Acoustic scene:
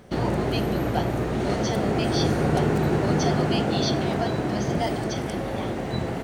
street